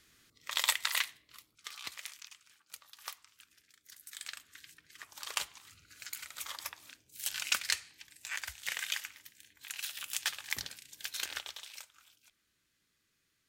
Wet Crunching 2
Wet crunching sounds of a bell pepper. Could be used for a zombie eating brains, or maybe some fast growing vines in a cave. Or perhaps stepping on some wet earth. Slightly echo room. Endless opportunities.
Recorded on a Blue Yeti Microphone. Background noise removal.
chew, pepper, eat, interior, zombie, crunch, apple, vines, bell, bite, grow, munch, wet